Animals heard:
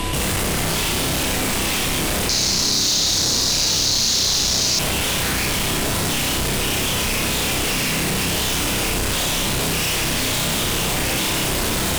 Red-eyed Vireo, Scarlet Tanager